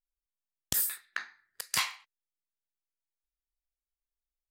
Logotype, Soda Can Opening
Logotype / Soda Can Opening
brand, can, drink, game, logo, logotype, music, open, opening, pop, popping, soda